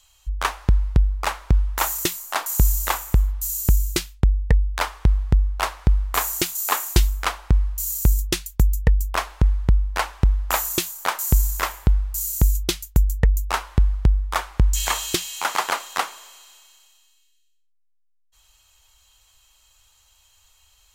Description: A hyphy "gritty & pounding" rythm.
BPM : 110 (same as Crunk)
Type : Rythm
Made for fun.
I'm not entirely sure this is hyphy.